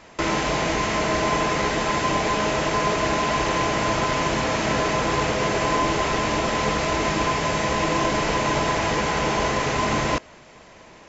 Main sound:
fan